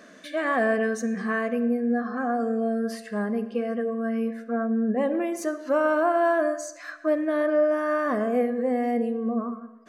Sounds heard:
female singing, singing, human voice